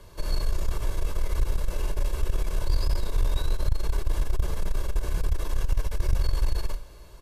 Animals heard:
Black-throated Green Warbler